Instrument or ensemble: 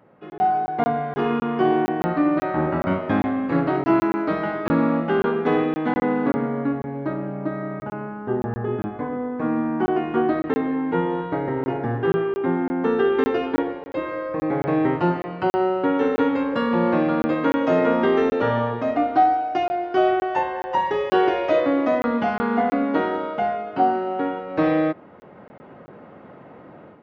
solo piano